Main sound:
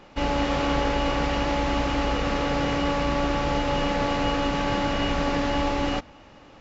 fan